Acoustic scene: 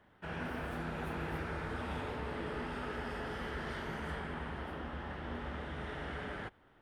street